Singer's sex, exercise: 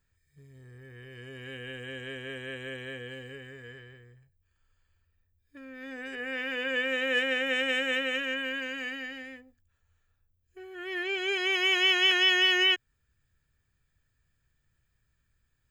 male, long tones